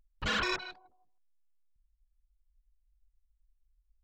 I used FL Studio 11 to create this effect, I filter the sound with Gross Beat plugins.
future, sound-effect, fxs, computer, freaky, robotic, electric, fx, lo-fi, digital, sound-design